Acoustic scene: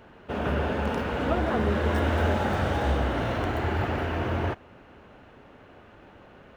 street